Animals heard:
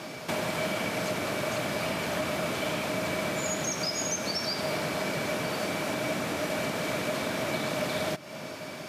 Brown Creeper, Ovenbird